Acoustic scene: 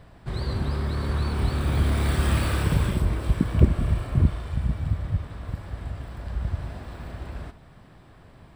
street